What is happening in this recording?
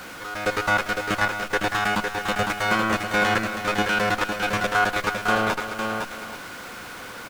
TR LOOP 01
goa, loop, psy, psy-trance, psytrance, trance